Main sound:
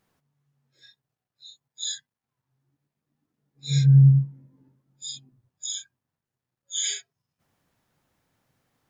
sniff